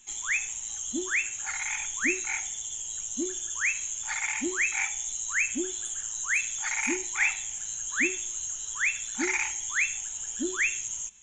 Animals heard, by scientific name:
Boana raniceps, Leptodactylus fuscus, Leptodactylus labyrinthicus